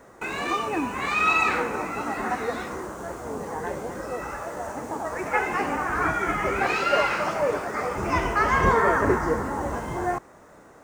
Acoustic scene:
park